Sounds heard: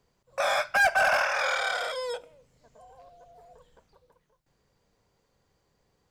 chicken and rooster, fowl, livestock and farm animals and working animals, animal